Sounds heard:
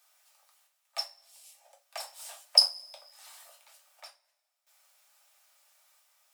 squeak